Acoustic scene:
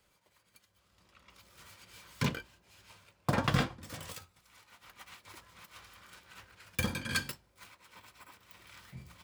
kitchen